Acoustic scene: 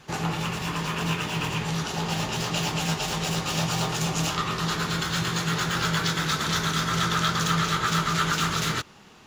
restroom